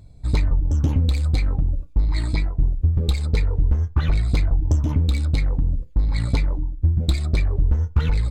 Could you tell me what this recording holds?
Bass Loop at 105 bpm created with Spectrasonics Stylus RMX. Recorded in Ableton Live 8.2.1.
105-bpm, bass